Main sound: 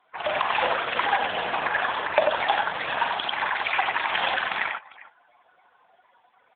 stream or river